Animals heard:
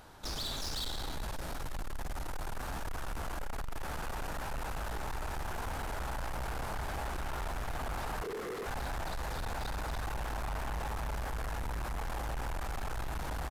Ovenbird